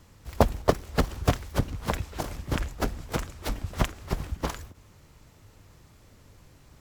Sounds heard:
run